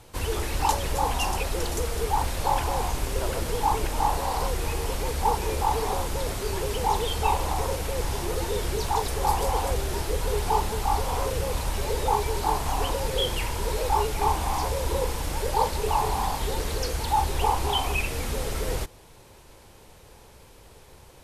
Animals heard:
Ring-necked Dove